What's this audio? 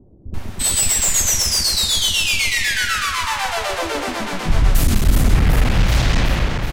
explosion a lo toriyama
manga, sinth, phaser, toriyama, explosion, anime